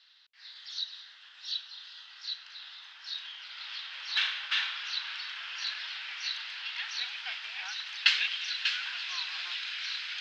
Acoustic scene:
residential area